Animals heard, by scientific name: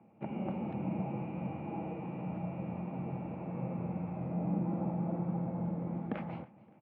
Psaltoda moerens